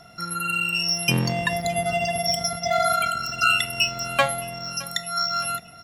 Timex Seq
A rich, complex rhythmic sequence including various synthetic plucked sounds. Sample generated using a Clavia Nord Modular and then processed with software.
Pluck, Pattern